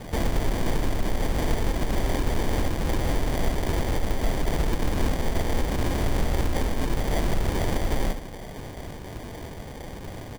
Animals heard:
Black-throated Blue Warbler, Red-eyed Vireo